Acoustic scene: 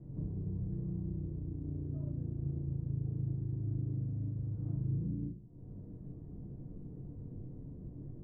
street